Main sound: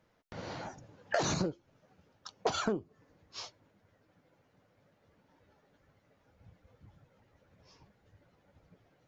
cough